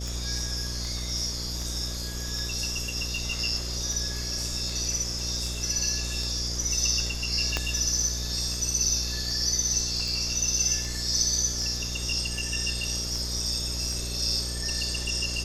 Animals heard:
Hauxwell's Thrush, Little Tinamou